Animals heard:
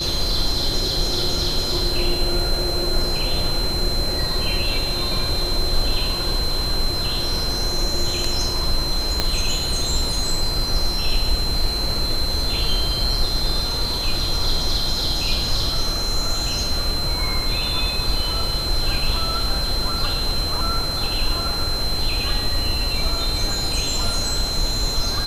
Blackburnian Warbler, Canada Geese, Hermit Thrush, Northern Parula, Ovenbird, Red-eyed Vireo, Winter Wren